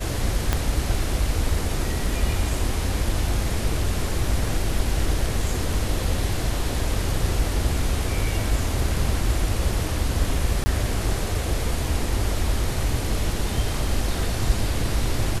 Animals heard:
Wood Thrush